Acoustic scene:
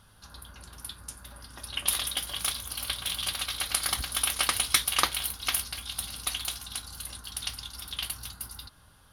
kitchen